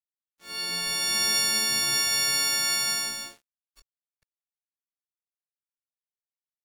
Balloon Inflate 6
Recorded as part of a collection of sounds created by manipulating a balloon.
Balloon, Blow, Breath, Inflate, Machine, Plane, Soar